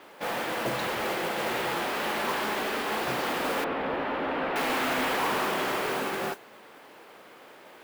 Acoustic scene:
elevator